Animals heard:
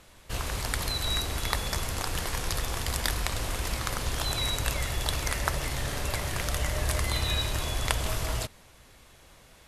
Black-capped Chickadee, Wood Thrush